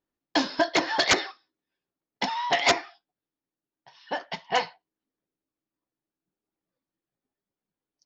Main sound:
cough